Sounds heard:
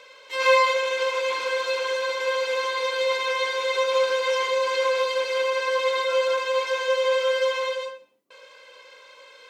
bowed string instrument, musical instrument, music